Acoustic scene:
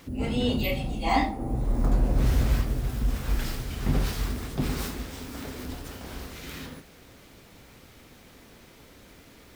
elevator